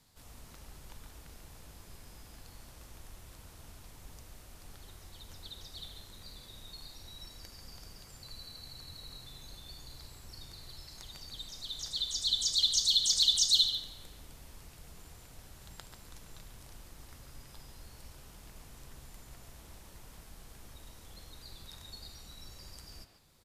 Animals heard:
Black-throated Green Warbler, Cedar Waxwing, Ovenbird, Winter Wren